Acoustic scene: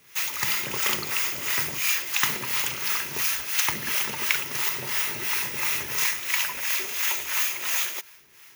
restroom